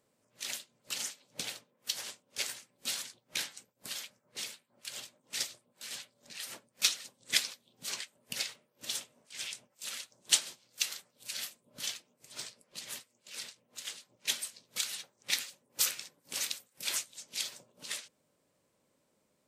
Walking around in squishy shoes
Like your shoes got all sogged up in the rain, and you're walking around inside wearing them. Or, like you're jumping up and down on top of sponges; I won't begrudge you if you want to use it for that.
feet, footsteps, socks, soggy, walk, walking